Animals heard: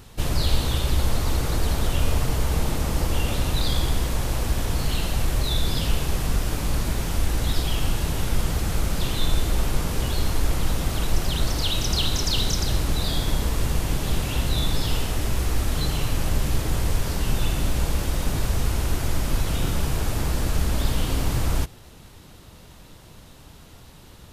Blue-headed Vireo, Ovenbird